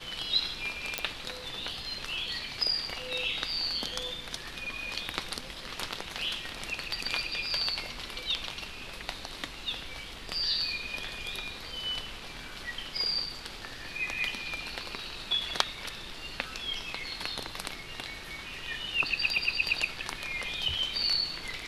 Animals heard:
Apapane, Hawaii Amakihi, Iiwi